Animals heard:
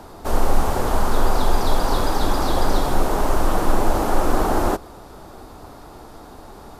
Ovenbird